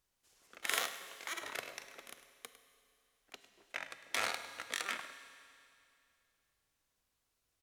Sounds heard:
squeak